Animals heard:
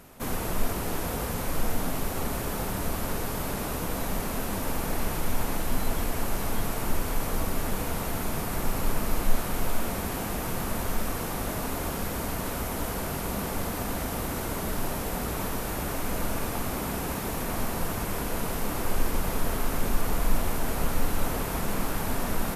unidentified bird